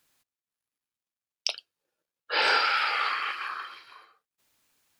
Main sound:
sigh